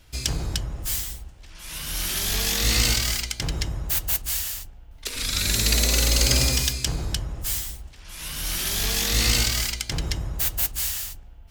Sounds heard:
engine, mechanisms